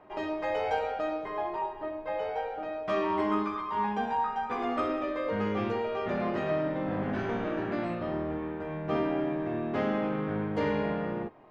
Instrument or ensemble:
solo piano